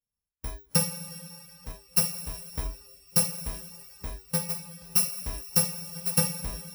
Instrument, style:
drum kit, rock